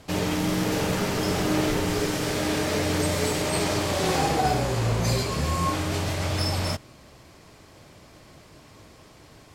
construction mini backhoe alley cuba